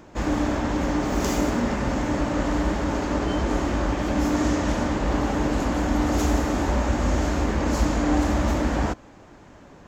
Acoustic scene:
subway station